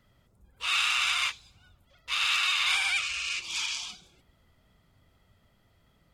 Corellas screech multiple
Multiple Australian Corella birds screeching together
Australian, Australia, screech, Corella, bird, field-recording, birdcall